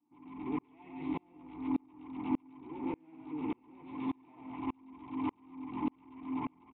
Warp speed cannot deliver enough energi.Capten Kirk is upset, but he relies on the skil that has prina nacine engineer Scott. The Warp genedator also charges one of the photon guns.Infact I bought a full set of blueprintss for the space Craft . Bought 20 A2 drawings for a lot of Money.
Star, Trek, SPACE, Enterprise